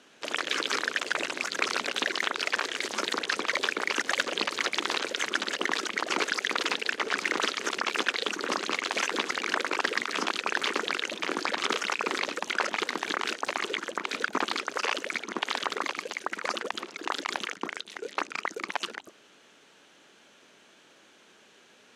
smeks1 cleaned ms1-50-80-100
Short processed sample of mouth-sounds, in Dutch 'smeks'